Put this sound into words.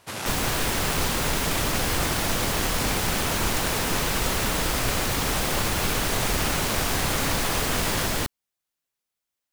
Trapped in the tent during some inclement weather. Lots of changes in rain intensity / drop size.
storm, water, rain, weather, camping